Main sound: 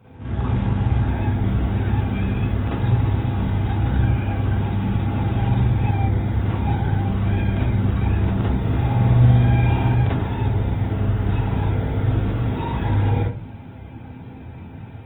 mosquito